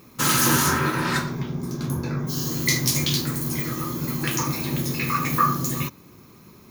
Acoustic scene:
restroom